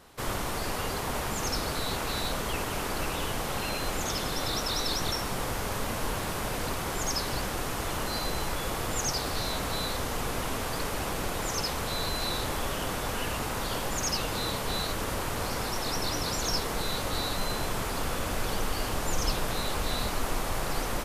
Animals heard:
Dusky Flycatcher, MacGillivray's Warbler, Mountain Chickadee, Western Tanager